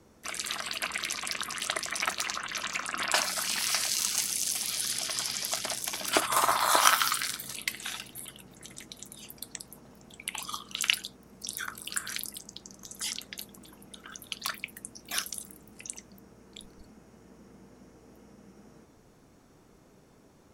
Stirring and simmering sauce on the stove. Tascam dr100 mkiii.
boiling, bubbling, cooking, hot, kitchen, sauce, simmering, stirring, stove, wet